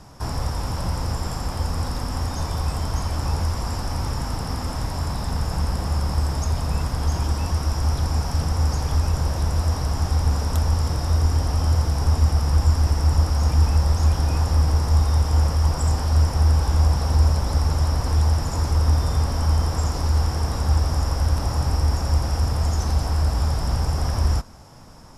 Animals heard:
Black-capped Chickadee